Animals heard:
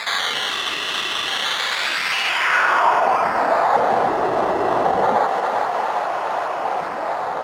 unidentified bird